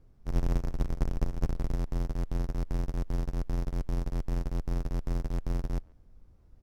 BentphoneNoFX46 IBSP1
This samplepack contains 123 samples recorded from a Cicuit Bent Turkish Toyphone.
It has three subfolders containing a) sounds from the Toyphone before bending, (including the numbers from 0-9 in Turkish), b) unprocessed Circuit Bent sounds and c) a selection of sounds created with the Toyphone and a Kaoss Pad quad.